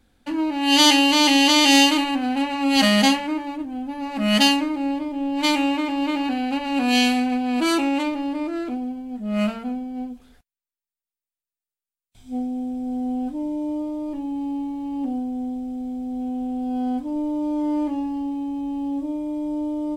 arousal-high-low
Armenian themes by Duduk - Armenian double-reed wind instrument
Recorder: Zoom H4n Sp Digital Handy Recorder
Studio NICS - UNICAMP
armenia, duduk, tema